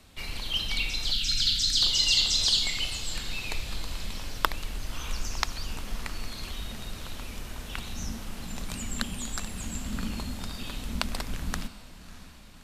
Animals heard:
American Robin, Black-capped Chickadee, Blackburnian Warbler, Eastern Kingbird, Ovenbird, Red-eyed Vireo, Yellow Warbler